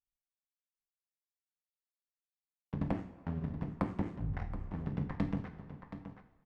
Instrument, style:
drum kit, pop